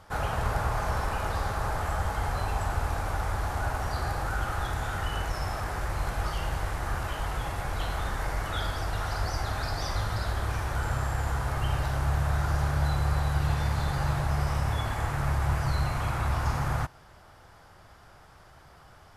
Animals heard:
Black-capped Chickadee, Common Yellowthroat, Gray Catbird